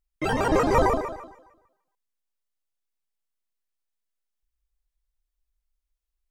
I used FL Studio 11 to create this effect, I filter the sound with Gross Beat plugins.